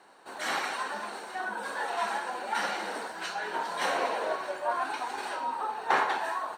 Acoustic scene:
cafe